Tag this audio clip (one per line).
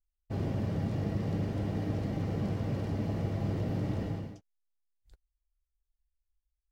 fan
bathroom
ventilation